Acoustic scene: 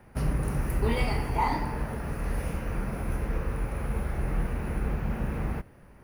elevator